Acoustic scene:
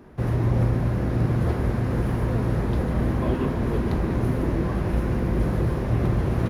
subway